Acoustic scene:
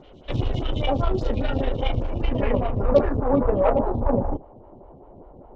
bus